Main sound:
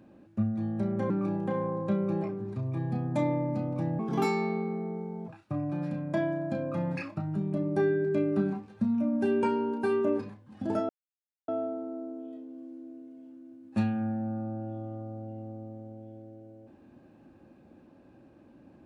guitar